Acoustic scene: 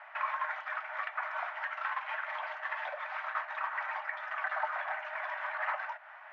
kitchen